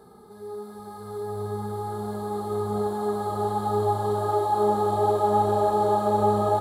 An ethereal sound made by processing a acoustic & synthetic sounds.
convolution, emotion, ethereal, choir-synthetic, blurred, angelic, synthetic-atmospheres, floating, atmospheric, formant